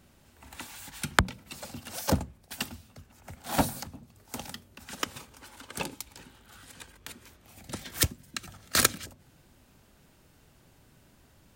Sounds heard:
wardrobe drawer open close